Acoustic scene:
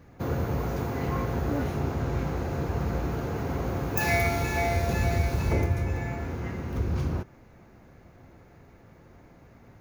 subway